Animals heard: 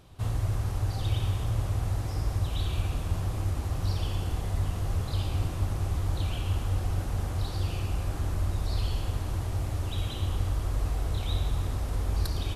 Red-eyed Vireo